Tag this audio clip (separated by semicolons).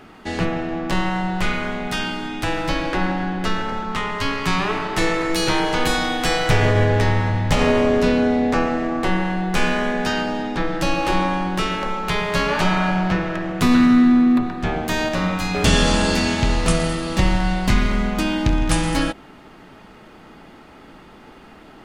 BPM; Music; 118; Bass; E-Major